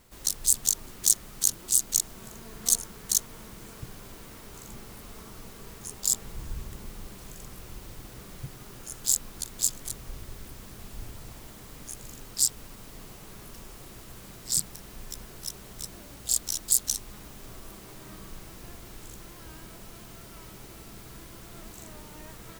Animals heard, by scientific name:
Chorthippus brunneus